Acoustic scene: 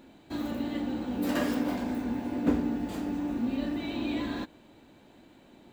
cafe